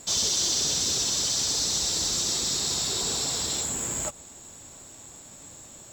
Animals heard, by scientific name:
Neotibicen tibicen